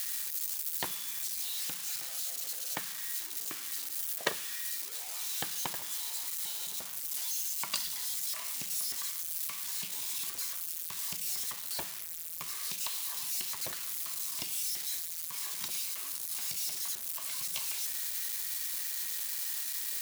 Indoor Wooden Utensils Noises Scrape Various
Wooden kitchen utensils being scraped together.
sounddesign, wooden